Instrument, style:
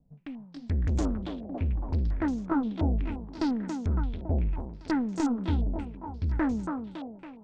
drum kit, funk